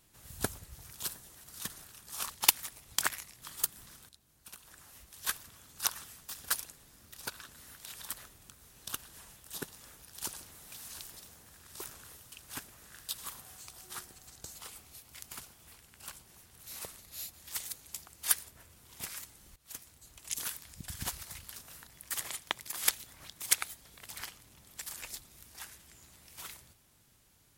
Footsteps on a muddy path
Walking through mud in a forest.
floor, mud, walking